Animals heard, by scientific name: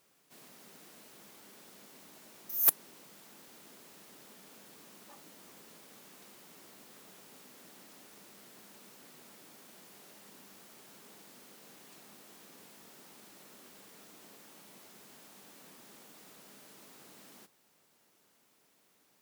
Poecilimon pseudornatus